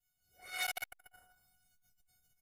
foley for my final assignment, a proyectile
bullet, proyectile, foley